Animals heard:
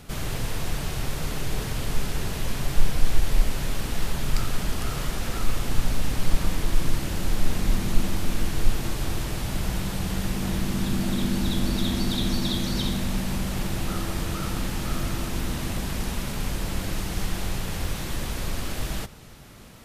American Crow, Ovenbird